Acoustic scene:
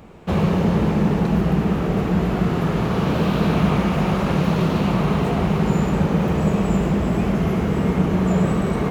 subway station